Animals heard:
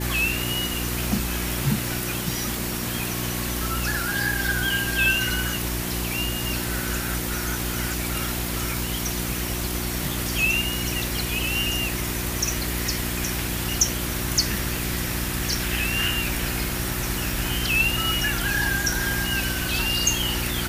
Blue-naped Mousebird